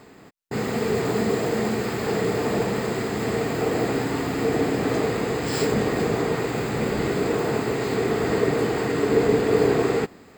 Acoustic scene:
subway